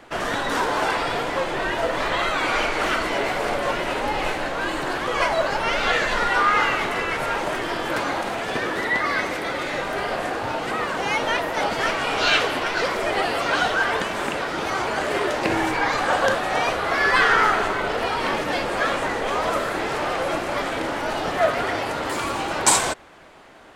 Schoolyard, kids
Schoolyard, recess, ca.50 Kids, distant traffic, xy-stereo, close to Frankfurt, mic: Beyerdynamic AT 822, Recorder: M-Audio Microtrack
germany, yard